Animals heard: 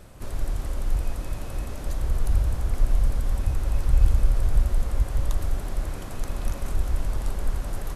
Tufted Titmouse